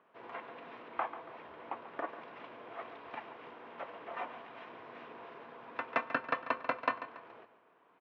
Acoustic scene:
kitchen